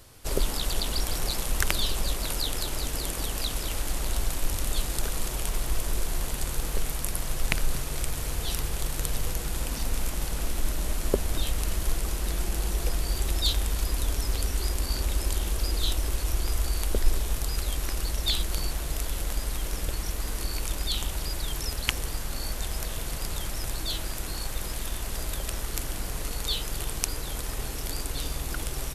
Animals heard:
Eurasian Skylark